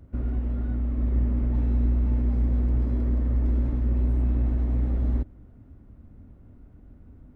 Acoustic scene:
car